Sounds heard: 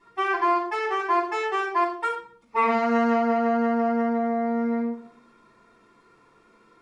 wind instrument and woodwind instrument, musical instrument, music